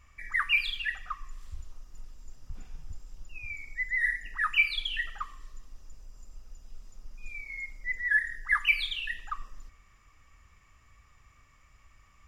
Bird Song 03
Asia, Nature, South, East